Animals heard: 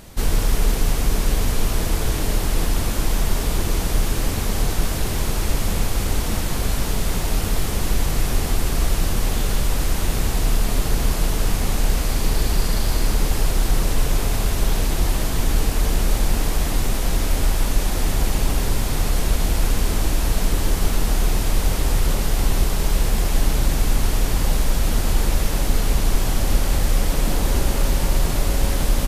Pine Warbler